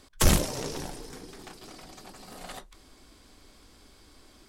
Balloon Deflate Short 7
Recorded as part of a collection of sounds created by manipulating a balloon.
Balloon, Deflate, Fart, Flap